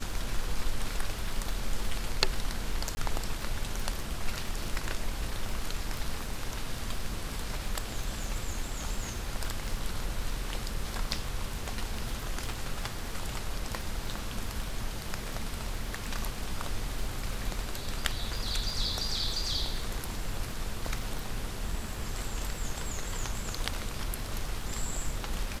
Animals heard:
Black-and-white Warbler, Cedar Waxwing, Ovenbird